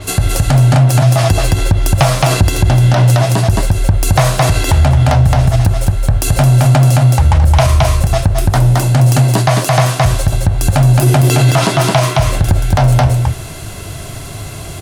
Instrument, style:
drum kit, afrocuban